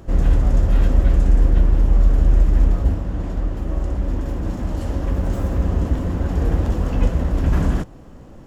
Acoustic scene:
bus